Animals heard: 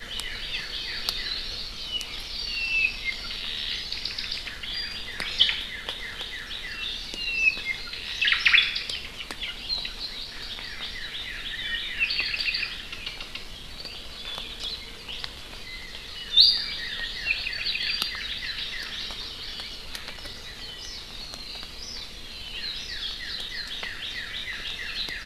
Apapane, Hawaii Amakihi, Iiwi, Northern Cardinal, Omao, Warbling White-eye